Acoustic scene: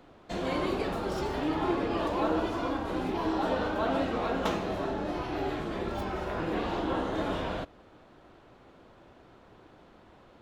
restaurant